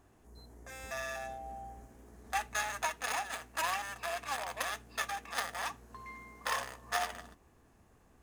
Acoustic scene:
kitchen